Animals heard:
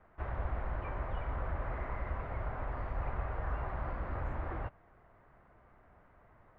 American Robin, Wood Thrush